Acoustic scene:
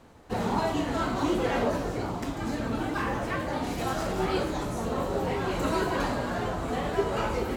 crowded indoor